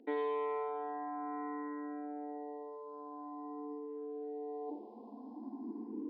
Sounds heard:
acoustic guitar, guitar, plucked string instrument, musical instrument, music